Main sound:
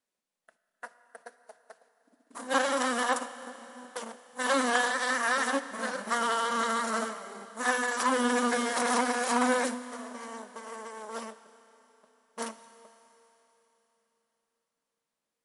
insect buzz